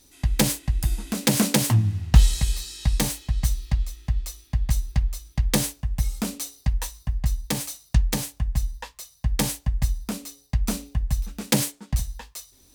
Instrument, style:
drum kit, rock